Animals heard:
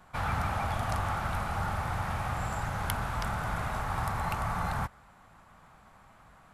Brown Creeper, Northern Cardinal